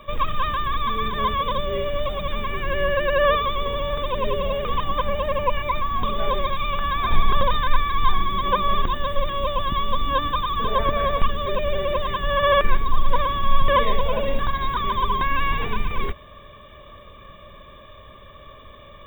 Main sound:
mosquito